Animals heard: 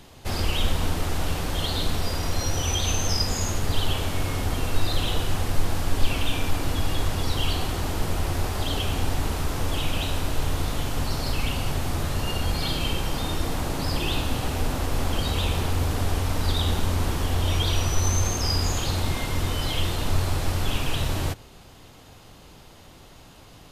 Black-throated Green Warbler, Hermit Thrush, Red-eyed Vireo